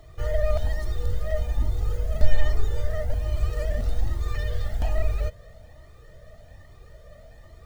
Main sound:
mosquito